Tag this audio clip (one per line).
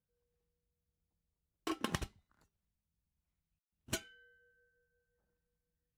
open
metal